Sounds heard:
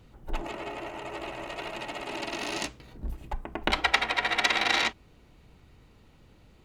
coin (dropping), domestic sounds and home sounds